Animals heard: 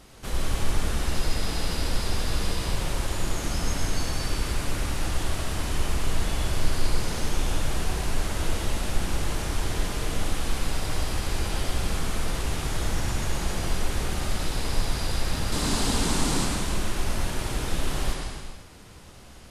Black-throated Blue Warbler, Brown Creeper, Dark-eyed Junco